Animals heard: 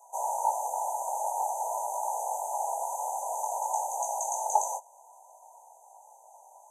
Ovenbird